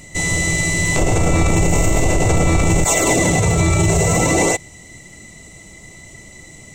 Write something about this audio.
I spoke the word "hallucination" into a microphone, and applied a large amount of processing to it, mostly echo and flanging effects.
distortion, echo, flanging, noise